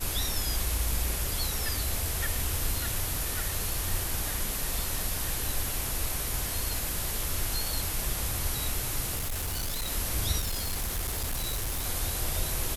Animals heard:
Erckel's Francolin, Hawaii Amakihi, Warbling White-eye